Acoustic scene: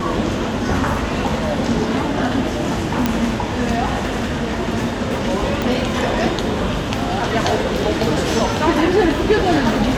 crowded indoor